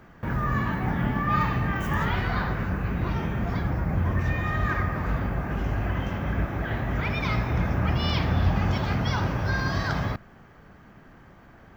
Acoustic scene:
park